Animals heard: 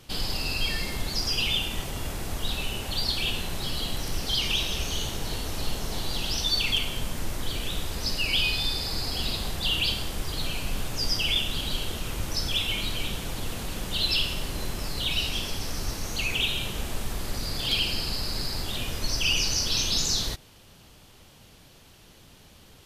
Black-throated Blue Warbler, Chestnut-sided Warbler, Ovenbird, Pine Warbler, Red-eyed Vireo, Wood Thrush